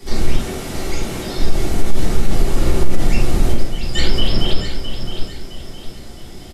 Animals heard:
Hawaii Amakihi